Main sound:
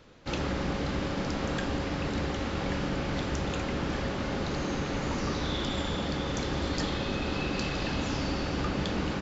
pump